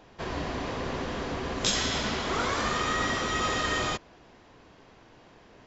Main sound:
fan